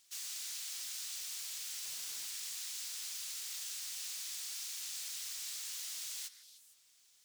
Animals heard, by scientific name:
Barbitistes ocskayi